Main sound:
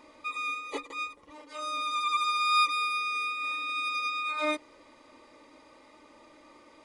violin